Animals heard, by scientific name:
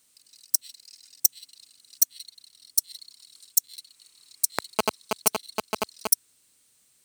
Gryllus bimaculatus